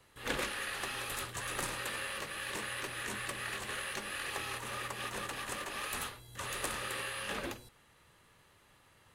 Me playing jingle bells with the cd drive on an old dell xps-400.
Lol actually its me just opening and closing the drive in rapid succession.
cd, computer, robot, motor, closing, drive, opening